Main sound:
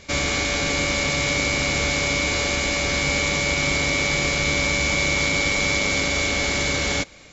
pump